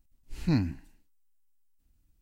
AS076583 Reflection
voice of user AS076583